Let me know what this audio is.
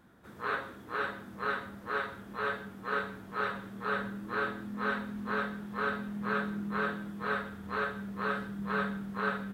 Brisbane Ambience Cane Toad
Recorded after heavy rain in the backyard, some traffic in the background. Cane toad call.
Equipment Rode Podcaster to MacBook Air and normalised in Audacity.